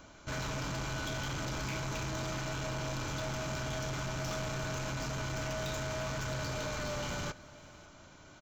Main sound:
pump